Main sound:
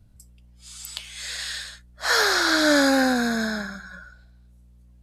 sigh